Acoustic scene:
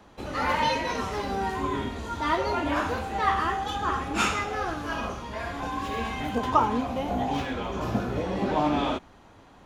restaurant